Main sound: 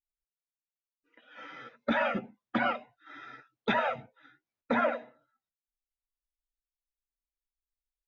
cough